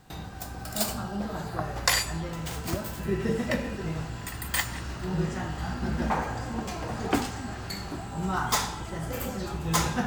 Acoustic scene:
restaurant